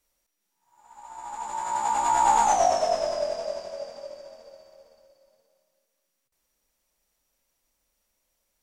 granular passby. Created using Alchemy synth